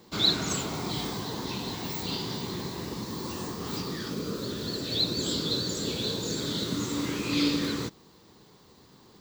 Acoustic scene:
park